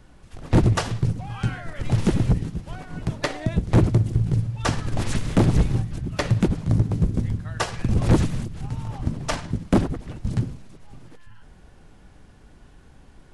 battle1-10sec
I created this short soundbyte with the assistance of three neighbours (voices) and assorted bits of kitchen equipment. My crude attempts at foley are probably pathetic to the more advanced, but I did my best.
The voices were recorded variously in several neighbours kitchens, (thanks to John, Chris, Jimmy)and the other sounds were recorded in various places around our house.
I was making battle sounds to go with a short contest video I was making for a special event celebrating the 1837 failed rebellion by Canadian Wm. Lyon McKenzie. It worked for my purposes. I only used bits of it to reinforce images. If it works for anyone here, that's awesome.
cannons, militia, guns, 1800s, galloping, shouting, horses, battle-sounds